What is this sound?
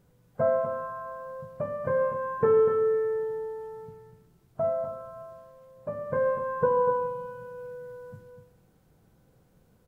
Song sample 2
A school project piano sample!
piano, ritme, sample, song